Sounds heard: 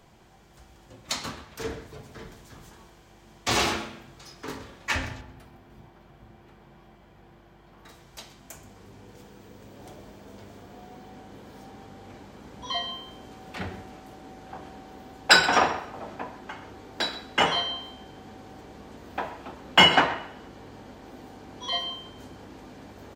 cutlery dishes, microwave, phone ringing, wardrobe drawer open close